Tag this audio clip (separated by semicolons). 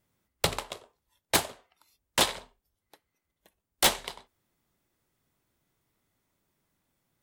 dropped; DVD; floor; ground; Shell